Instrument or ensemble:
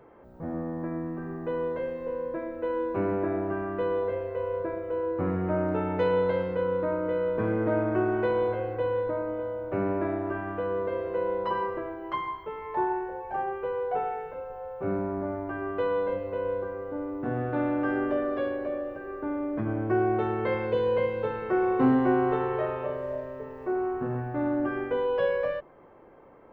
solo piano